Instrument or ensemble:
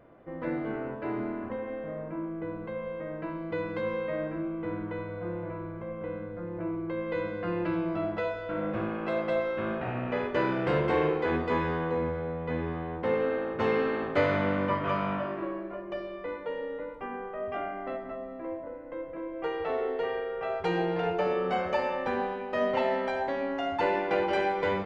solo piano